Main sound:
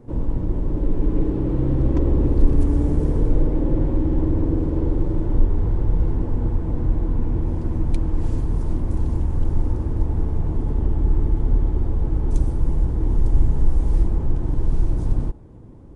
car